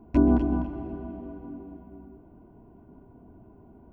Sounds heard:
organ, keyboard (musical), musical instrument, music